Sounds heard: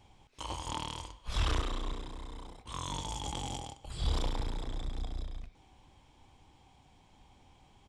breathing, respiratory sounds